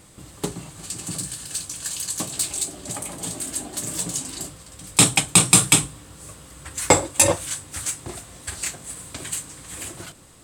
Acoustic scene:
kitchen